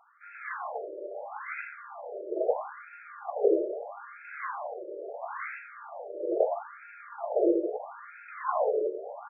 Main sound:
slide rail